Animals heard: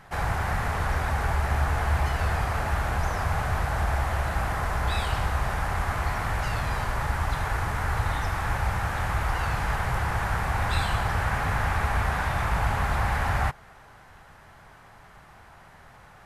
Yellow-bellied Sapsucker